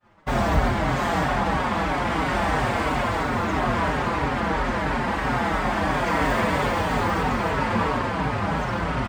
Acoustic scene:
street